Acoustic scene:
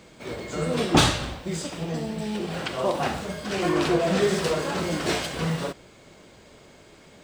crowded indoor